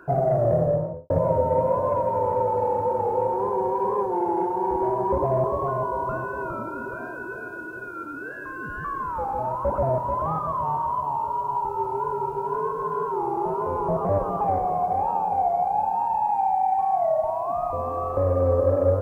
Korg Monotribe processed by a Doepfer A-100.(BBD and A-199 Spring Reverb)
Recorded with a Zoom H-5 and transcoded with ocenaudio.